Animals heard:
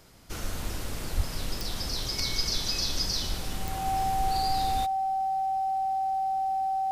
American Crow, Black-throated Blue Warbler, Eastern Wood pewee, Hermit Thrush, Ovenbird